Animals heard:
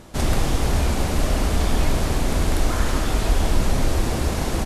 Red-bellied Woodpecker